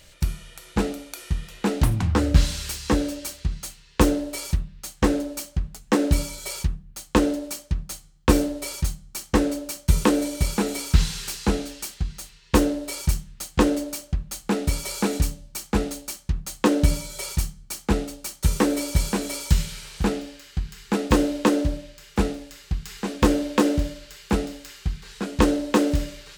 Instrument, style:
drum kit, rock